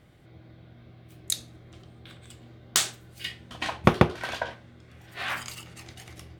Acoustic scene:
restroom